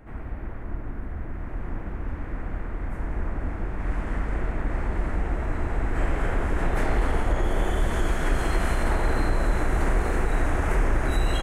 Earth Subway Train Pass
Inside the earth, flows the passangers like blood cells through the veins of our body. Late at night I recorded a subway train stopping and starting again.Sony Minidisk, Logic 7 pro EQ and SubBass